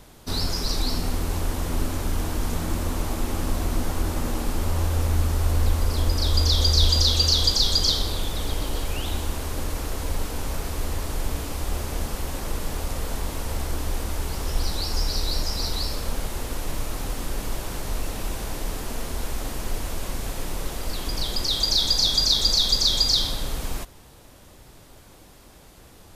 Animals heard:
American Goldfinch, Common Yellowthroat, Ovenbird